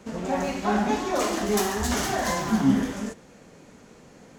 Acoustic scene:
crowded indoor